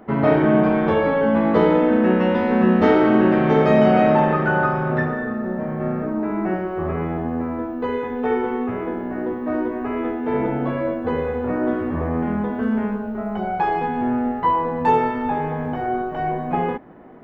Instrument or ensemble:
solo piano